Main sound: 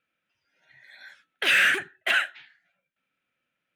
cough